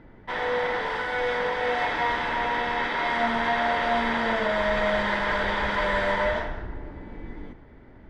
This was captured in our backyard. Cutted from longer recording that I recorded. Don't know where the sound come from. Recorded with Zoom h1n.